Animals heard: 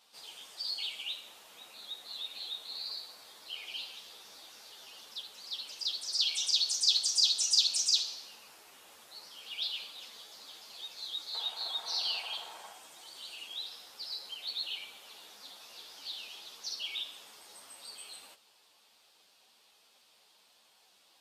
Black-throated Blue Warbler, Blackpoll Warbler, Hairy Woodpecker, Ovenbird, Red-eyed Vireo, Tennessee Warbler